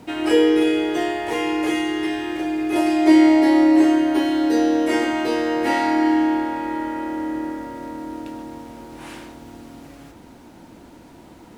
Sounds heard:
harp, musical instrument, music